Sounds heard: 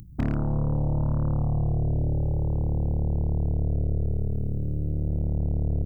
bass guitar, guitar, plucked string instrument, musical instrument, music